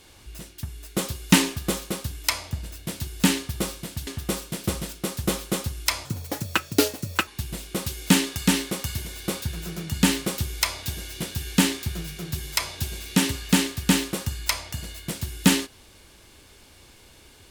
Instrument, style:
drum kit, afrocuban